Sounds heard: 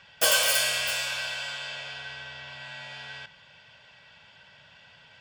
hi-hat, cymbal, percussion, musical instrument, music